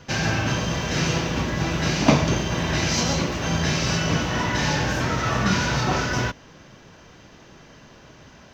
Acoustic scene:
crowded indoor